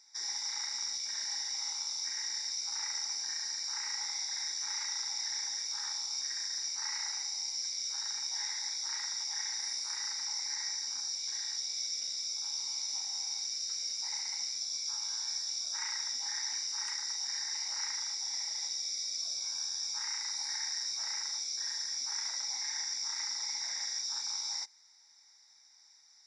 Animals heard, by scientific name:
Boana albopunctata, Physalaemus cuvieri